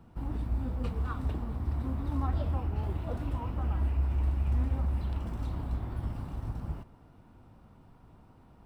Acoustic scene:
park